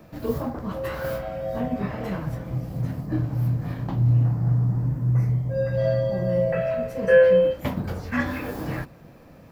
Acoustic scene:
elevator